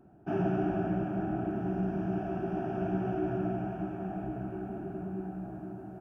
brain claim growl dre fx
re-edit of this::
made a copy, stretched it, only used the end of it (fades), mixed em, gave it a strange eq, and reverb. all done in adobe audition.
ambient, thrill, haunted